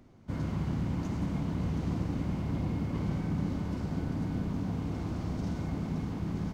Tractor in Field
A tractor in a nearby field, somewhere outside of Scarborough.- Recorded with my Zoom H2 -
farm, machinery, motor, tractor, vehicle